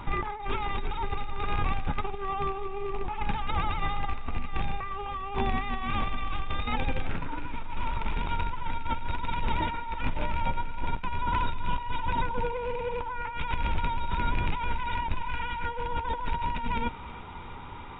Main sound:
mosquito